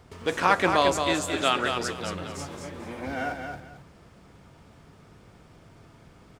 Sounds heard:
conversation, speech, human voice